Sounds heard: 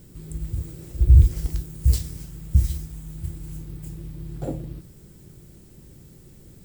footsteps